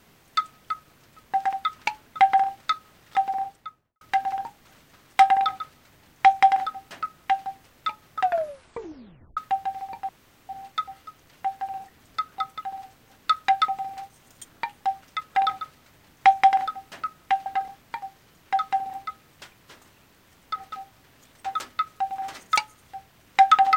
Windbell playing music during rain
ambient, bell, drops, field-recording, forest, house, nature, night, rain, relaxing, sound, water, wind, windbell